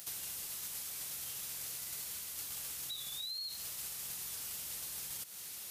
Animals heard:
Eastern Wood pewee